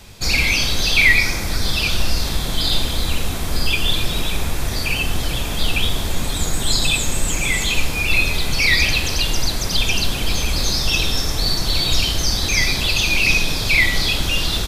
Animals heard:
American Robin, Black-and-white Warbler, Indigo Bunting, Ovenbird, Red-eyed Vireo